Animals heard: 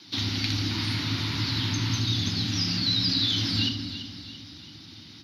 Golden-faced Tyrannulet, Rufous-collared Sparrow